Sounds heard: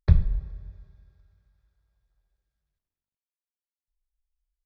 bass drum, drum, percussion, musical instrument, music